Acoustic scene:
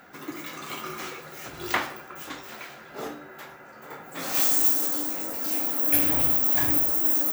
restroom